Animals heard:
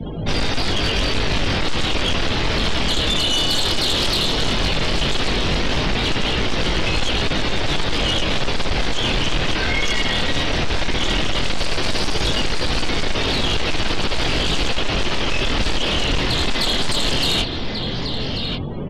Ovenbird, Red-eyed Vireo, Wood Thrush, Yellow-rumped Warbler